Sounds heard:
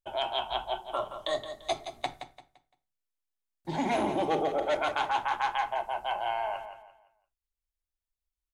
laughter, human voice